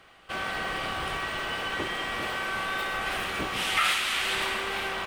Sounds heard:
subway and metro and underground, rail transport, vehicle